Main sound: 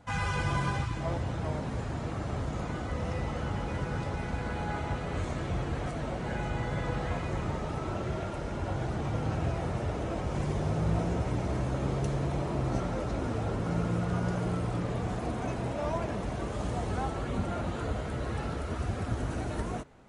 car